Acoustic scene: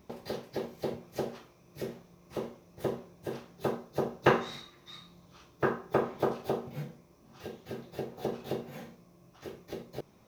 kitchen